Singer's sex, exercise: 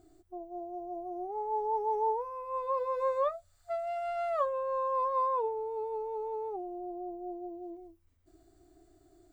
male, arpeggios